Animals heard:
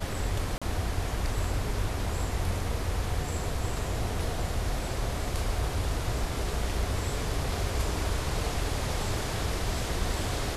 Golden-crowned Kinglet